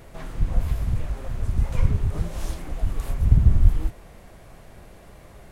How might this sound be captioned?
Indian Temple Bell
Recorded with Zoom H6N in Kothi, Himachal Pradesh, India 2019.
Bell, Bells, Bells-ringing, Himachal, India, Indian-Temple, Mountains, Religion, Temple